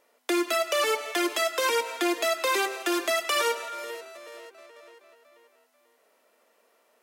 Trance Melody 135 BPM F Major (with effects tail)
This sound was created using a V-Synth GT and processed using third partie effects and processors.
135-BPM, Dance, EDM, Electric, F-Major, Melody, Music, Riff, Sample, Trance